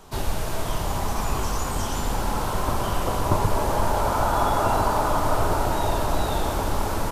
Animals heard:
Blackburnian Warbler, Blue Jay, Hermit Thrush, Scarlet Tanager